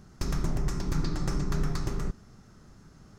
126 Numerology Metal 3 A
Yet another propelling rhythm loop